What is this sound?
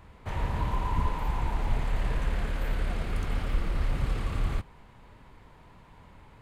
OKM Binaural recording in New York